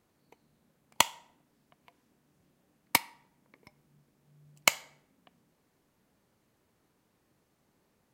light switch plastic bathroom on off button push clicks1
button, push, light, bathroom, switch, clicks, plastic, off